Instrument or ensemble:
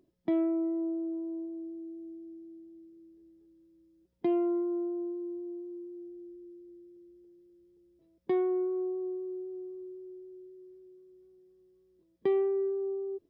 electric guitar